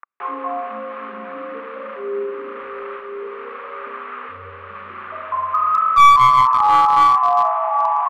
Beeping effect (Remix of 16593)
This is a remix of Sound# 16593. Added secondary flanger affect, with reverb, and echo. Created with Gold-wave